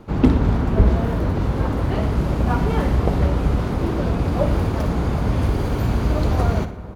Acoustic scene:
residential area